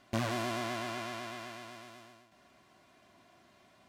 Cartoon, Stunned 01
rpg, hit, nostalgic, character, nostalgia, colossus, stun, cartoon, stunned